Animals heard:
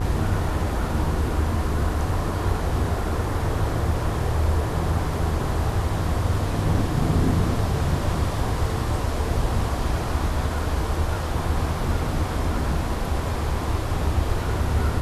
American Crow